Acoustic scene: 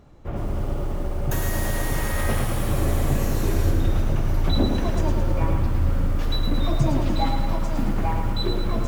bus